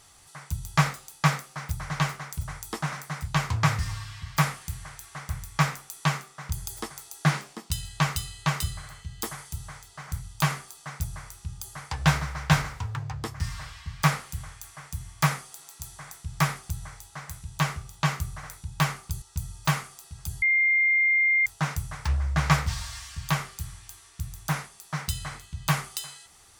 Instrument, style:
drum kit, funk